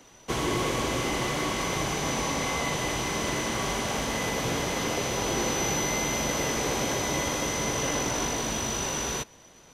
Industrial texture
Industrial machinery factory sounds. Recorded with Tascam DR 22WL.
In case you used any of my sounds I will be happy to be informed, although it is not necessary.
Recorded in 2019.